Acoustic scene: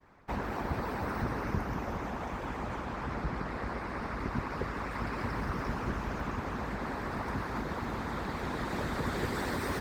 street